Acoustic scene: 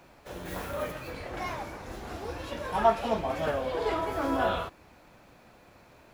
crowded indoor